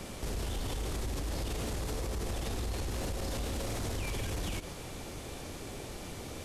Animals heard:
Baltimore Oriole, Red-eyed Vireo